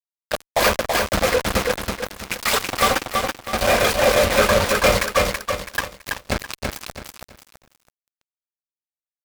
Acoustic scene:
kitchen